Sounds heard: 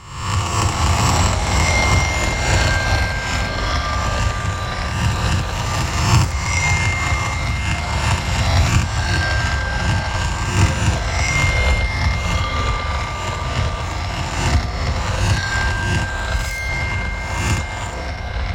keyboard typing, phone ringing